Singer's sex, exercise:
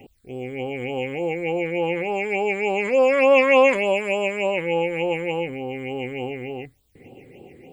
male, arpeggios